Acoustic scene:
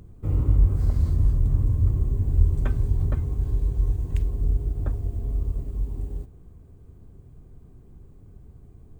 car